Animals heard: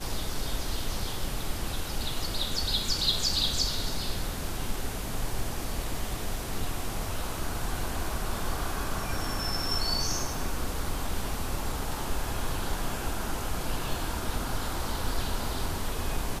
Black-throated Green Warbler, Ovenbird